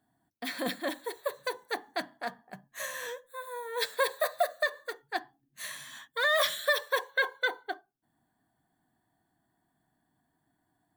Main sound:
laughter